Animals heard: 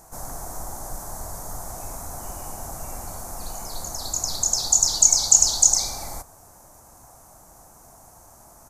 American Robin, Ovenbird, Rose-breasted Grosbeak